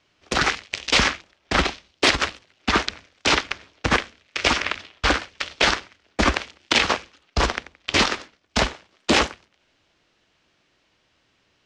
footsteps-gravel-01
field-recording, footsteps, gravel